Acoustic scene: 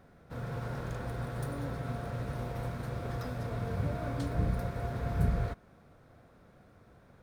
subway